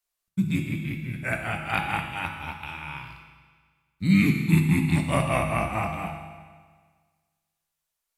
Okay, this man really likes to see you suffer. He dips his chip twice!